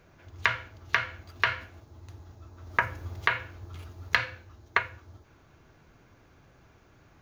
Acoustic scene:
kitchen